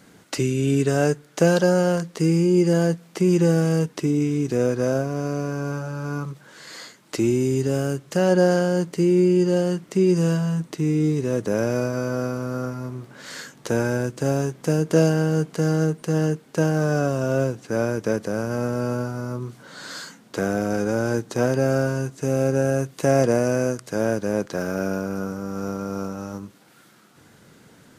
Song 1 from another dream
Recorded on November 26, 2014. This is another recording of my voice that I made right after I woke up from a dream. It is kind of a meloday of a song - I'm not sure if I heard it before or if it's original.
melody, music, chorus, music-box, dream, song